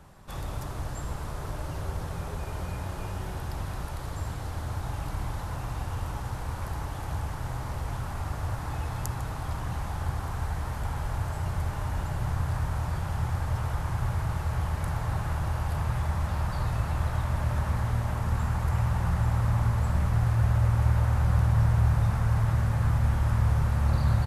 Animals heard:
Black-capped Chickadee, Red-winged Blackbird, Tufted Titmouse